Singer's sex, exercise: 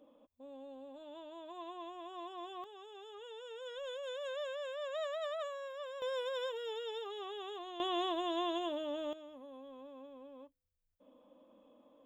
female, scales